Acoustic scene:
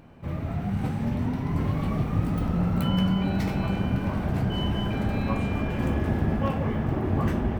bus